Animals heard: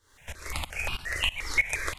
Red-billed Leiothrix